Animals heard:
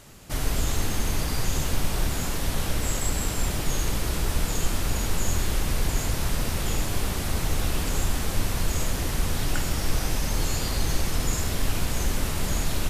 Black-throated Green Warbler, Golden-crowned Kinglet